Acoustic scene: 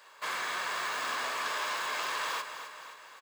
street